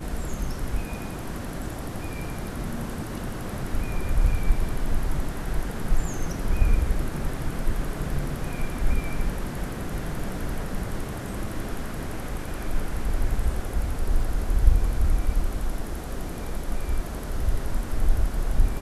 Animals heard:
unidentified bird